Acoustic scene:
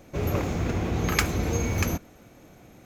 residential area